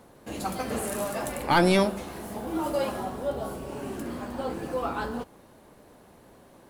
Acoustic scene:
cafe